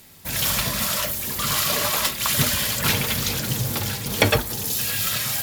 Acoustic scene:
kitchen